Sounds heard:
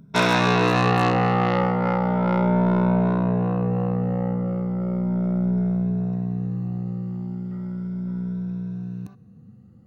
guitar, plucked string instrument, musical instrument, music